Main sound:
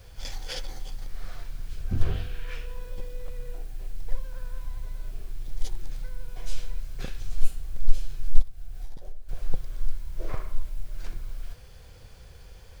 mosquito